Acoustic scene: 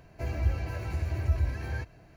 car